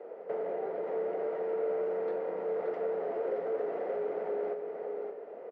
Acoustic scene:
bus